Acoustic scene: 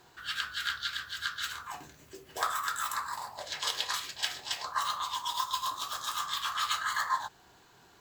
restroom